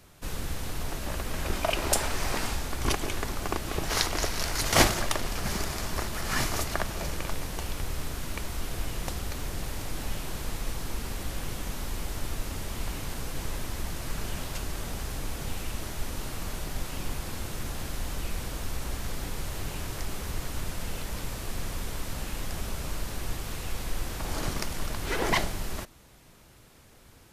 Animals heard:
Red-eyed Vireo